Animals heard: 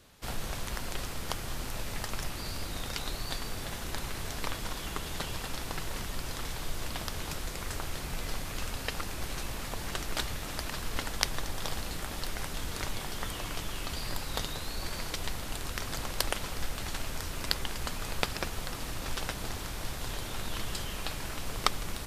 Eastern Wood pewee, Veery